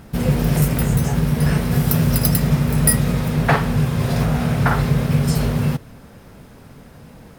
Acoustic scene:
restaurant